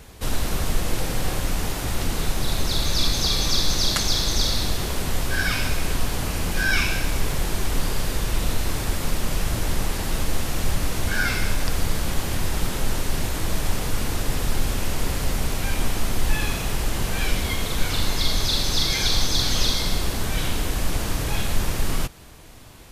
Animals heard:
Blue Jay, Ovenbird